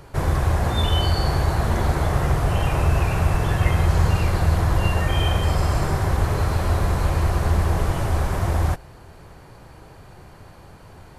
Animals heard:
American Robin, Wood Thrush